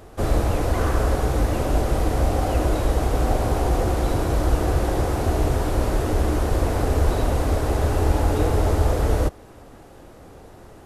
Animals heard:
Red-bellied Woodpecker